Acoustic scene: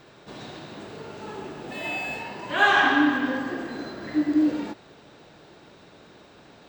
subway station